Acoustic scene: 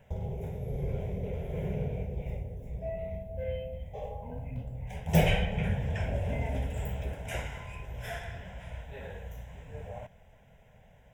elevator